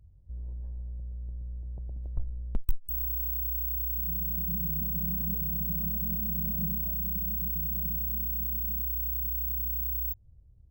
tv contact
Turning on a TV while a contact mic was taped to the screen. There is a lot of hum I think because there was power already in the TV, which was on standby. Once the TV was turned on, I turned down the volume all the way, which strangely resulted in the very loud noise at the end.